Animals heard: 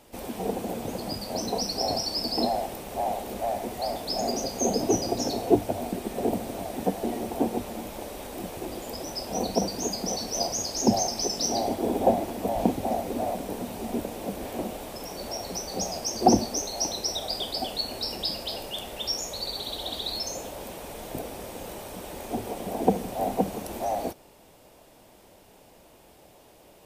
Brown Woodland-Warbler, Hartlaub's Turaco